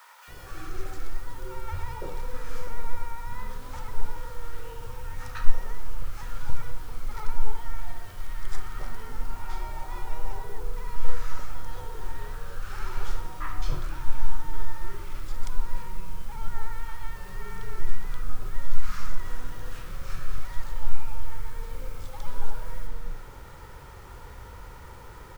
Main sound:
mosquito